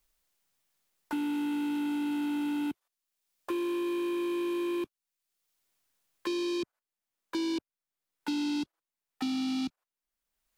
Subosc+Saro 023
Another set of monotron dirty beeps. Processed by a virtual signal chain. The sound is not completly stable and there is some texture to each beep.
The headphones output from the monotron was fed into the mic input on my laptop soundcard. The sound was frequency split with the lower frequencies triggering a Tracker (free VST effect from mda @ smartelectronix, tuned as a suboscillator).
I think for this one also the higher frequencies were fed to Saro (a free VST amp sim by antti @ smartelectronix).
antti, beep, bleep, distortion, electronic, korg, mda, monotron-duo, overdrive, saro, smartelectronix, tracker